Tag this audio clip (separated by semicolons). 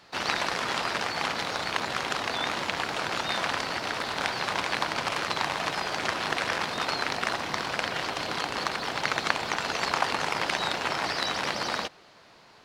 rain; field-recording; tent